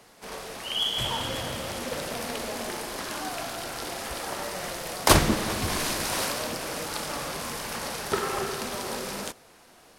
piovono pietre
a dive from 10 mt platform recorded in piscina cozzi, milano.
ripdive, dive, platform